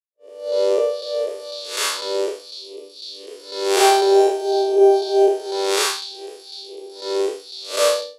Electronic music loop M1.
Synths:Ableton live,Silenth1,M1
Synth, original, loop, bass, techno, kick, electro, music, house, hard, M1, Electronic, beat, drum, dance